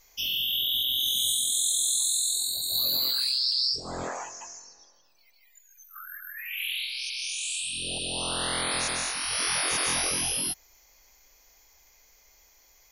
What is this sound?
Fun with Bitmaps & Waves! Sweet little program that converts bitmap photos into sound! Added some reverb and stereo effects in Ableton.